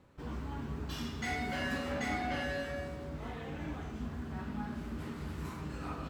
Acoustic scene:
restaurant